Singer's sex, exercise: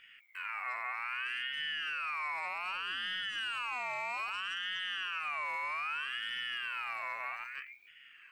male, arpeggios